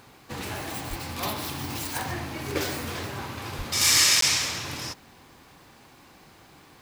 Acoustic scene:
restaurant